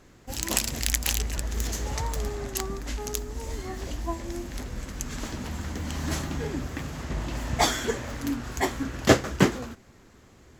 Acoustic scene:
crowded indoor